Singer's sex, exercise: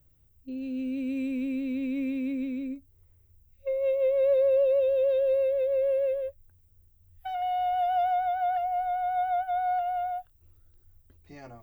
female, long tones